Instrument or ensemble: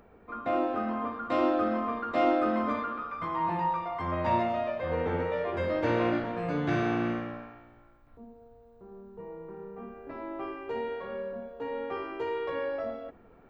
solo piano